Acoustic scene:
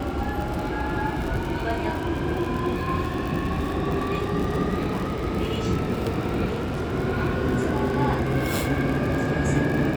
subway